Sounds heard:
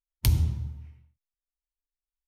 thump and thud